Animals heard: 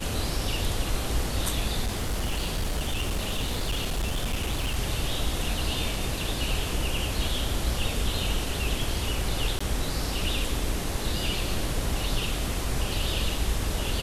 Red-eyed Vireo